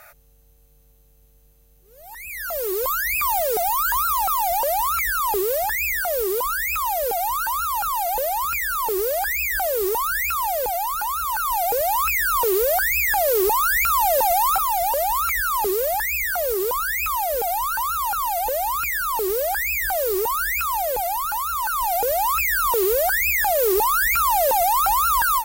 scifihalytys1 - scifi alarm 1
scifi alarm done with clavia nordlead 2 and recorded originally with fostex vf16.
alarm, imaginary, scifi, siren, synthetic